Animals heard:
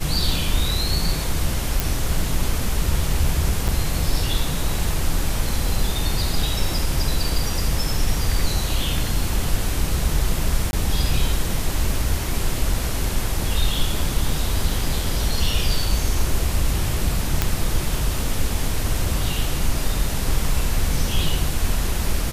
Black-throated Green Warbler, Eastern Wood pewee, Ovenbird, Red-eyed Vireo, Winter Wren